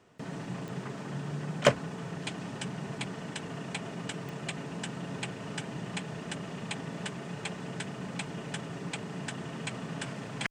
Car indicator
Indicator, traffic, car